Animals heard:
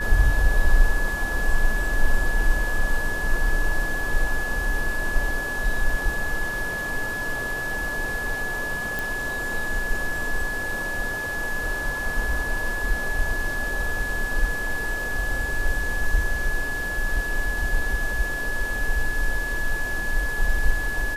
Golden-crowned Kinglet, Mountain Chickadee